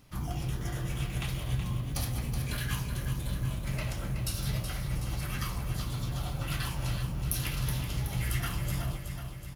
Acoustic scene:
restroom